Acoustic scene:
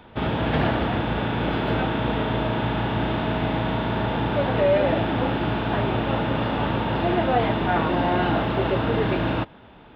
subway